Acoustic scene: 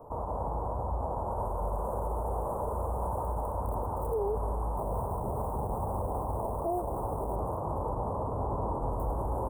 street